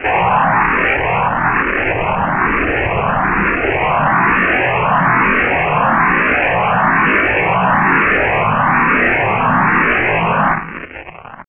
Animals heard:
Ovenbird, Veery